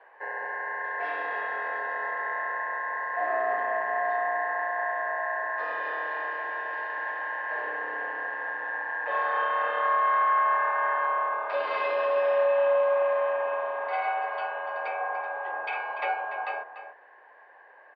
sound sculpture noise troy ohio004
Michael Bashaw of Puzzle of Light. Wind was resonating the strings and you can hear sirens and traffic noise throught the frame.
lowstrings, sculpture